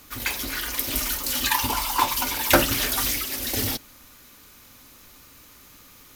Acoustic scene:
kitchen